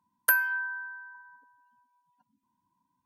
clean sol ci
eliasheunincks musicbox-samplepack, i just cleaned it. sounds less organic now.
metal, toy, musicbox